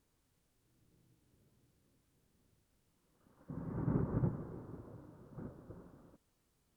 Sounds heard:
thunder, thunderstorm